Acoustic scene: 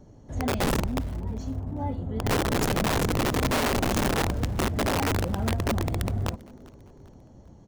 bus